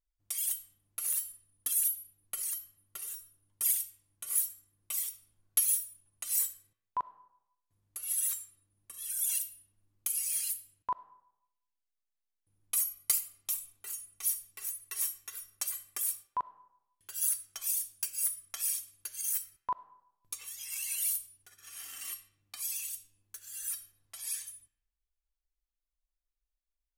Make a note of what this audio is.
Sharpen Knives
small, ambience, cafre, stereo, cafe, catering, busy, field-recording, less, pack